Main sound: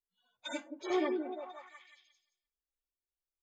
throat clearing